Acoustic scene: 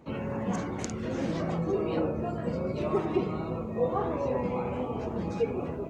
cafe